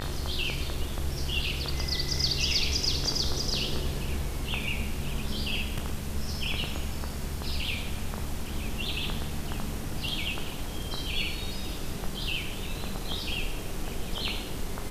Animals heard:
Eastern Wood pewee, Hermit Thrush, Ovenbird, Red-eyed Vireo